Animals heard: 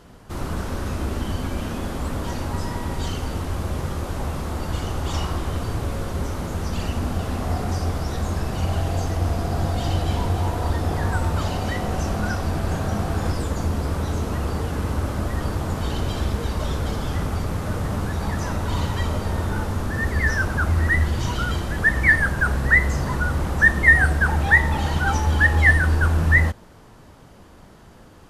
Crimson-fronted Parakeet, Rufous-capped Warbler, Rufous-naped Wren